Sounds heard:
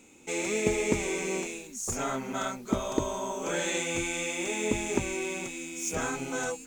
human voice